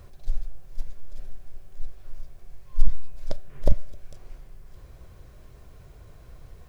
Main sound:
mosquito